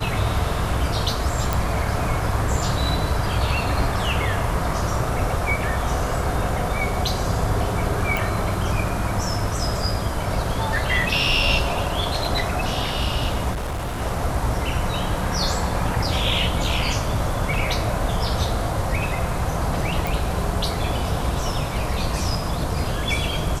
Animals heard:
Gray Catbird, Red-winged Blackbird